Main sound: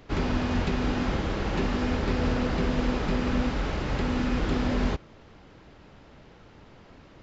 slide rail